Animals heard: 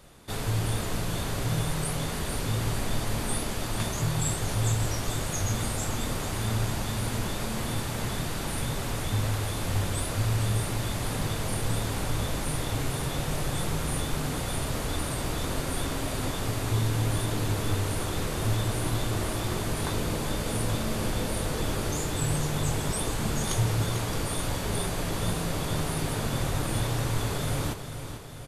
Chestnut-capped Brushfinch